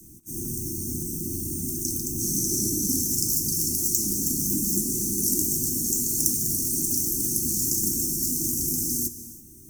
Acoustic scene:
restroom